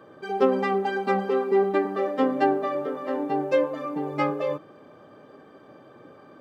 and......relax
melodic trance riff i created for one of my songs using a simple patch in sylenth